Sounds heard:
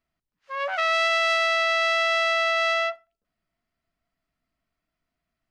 trumpet, brass instrument, musical instrument, music